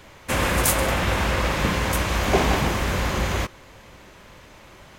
Evening ambience at the huge construction site in Moscow, Russia, different angle.
MS stereo recording made with Sennheiser MKH-418S & Sound Devices 788T - decoded to plain stereo.